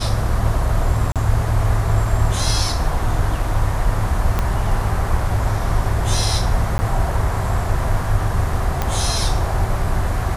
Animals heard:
Gray Catbird